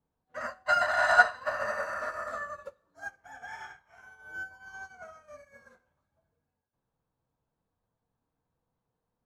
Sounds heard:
chicken and rooster, fowl, livestock and farm animals and working animals, animal